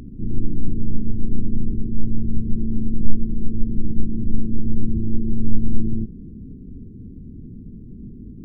This is the sound of my scanner working. It makes me sleepy and gives me a false sense of cold.